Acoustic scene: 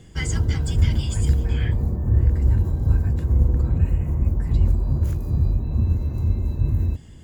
car